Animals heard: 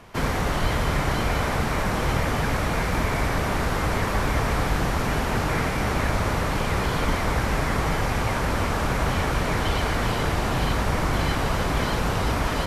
Bronze-winged Parrot